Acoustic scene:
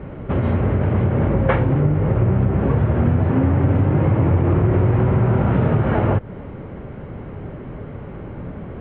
bus